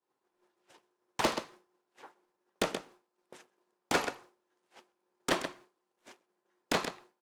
Boot Stomp; soft
A boot lightly stomping on the floor.
boot, foley, stomping, stomp, step, footsteps, steps, foot, foot-steps